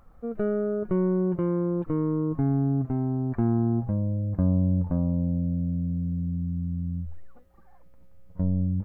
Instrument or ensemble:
electric guitar